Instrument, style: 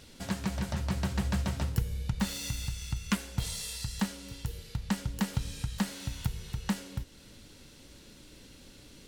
drum kit, blues